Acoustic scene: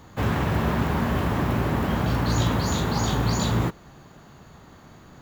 residential area